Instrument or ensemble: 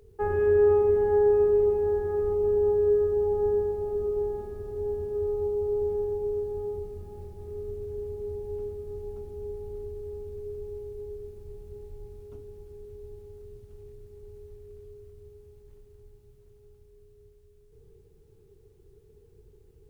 grand piano